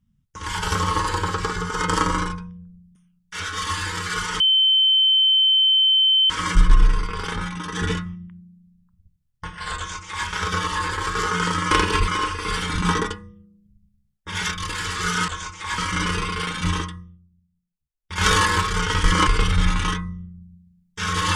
MetalScrape-Piezo2
Metallic scraing sound. Contact microphone recording with some EQ.